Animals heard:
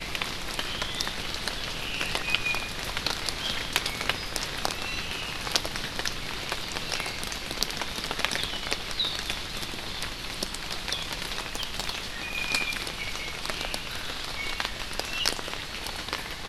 Iiwi